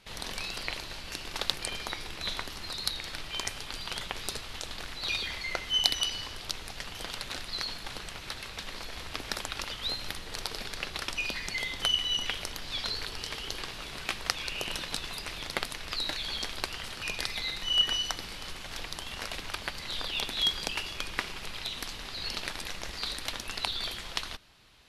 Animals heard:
Apapane, Hawaii Akepa, Iiwi, Omao